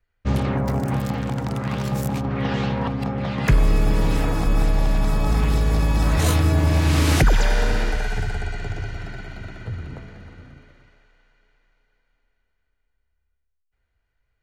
What a dramatic mystery theme would sound like in the year 2100.
Created using sampling, analog synthesis, and granular synthesis.